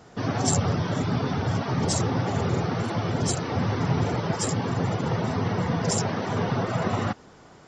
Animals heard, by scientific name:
Eupholidoptera schmidti